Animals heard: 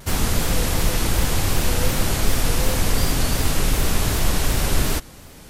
Black-throated Green Warbler